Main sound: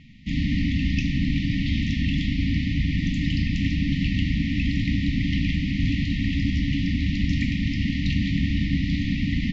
pump